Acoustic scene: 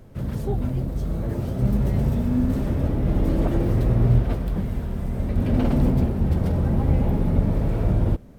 bus